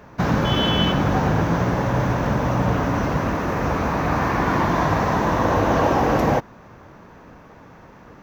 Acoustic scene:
street